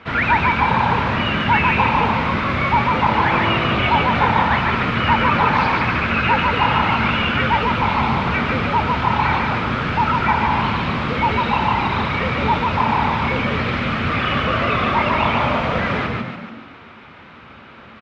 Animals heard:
Green Woodhoopoe, Ring-necked Dove, White-bellied Go-away-bird